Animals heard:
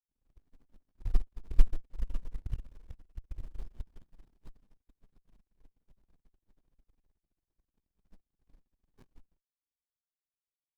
Hawaii Amakihi, Red-billed Leiothrix